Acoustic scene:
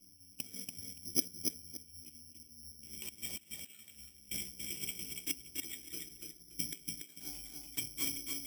kitchen